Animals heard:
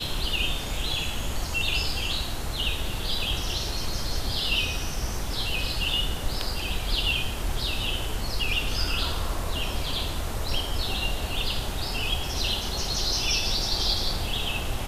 Nashville Warbler, Northern Parula, Red-eyed Vireo, Yellow-rumped Warbler